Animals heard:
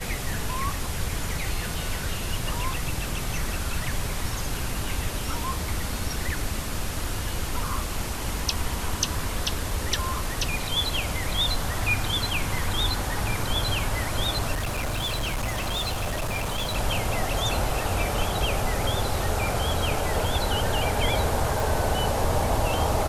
Beautiful Sunbird, Red-backed Scrub-Robin